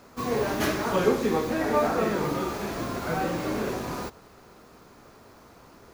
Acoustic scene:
crowded indoor